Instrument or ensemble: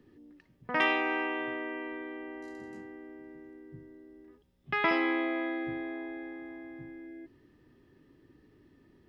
electric guitar